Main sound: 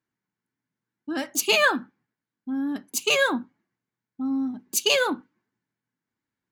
sneeze